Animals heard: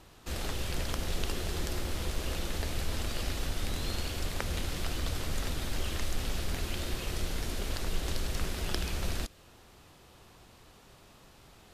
Eastern Wood pewee